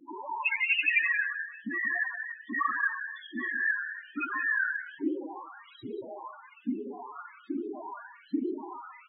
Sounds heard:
crow, bird, wild animals, animal